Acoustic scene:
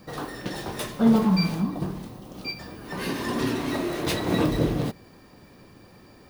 elevator